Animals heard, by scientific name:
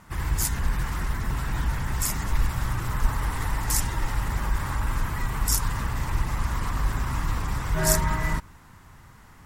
Chorthippus brunneus